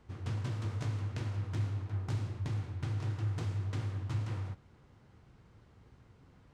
Action drums 7.8 (High)
Some 7.8 drums just on a mid tom played with generic sticking.
actions-drums, garbage, high-drums, improvised, percs, percussion, percussive, production-music, rubbish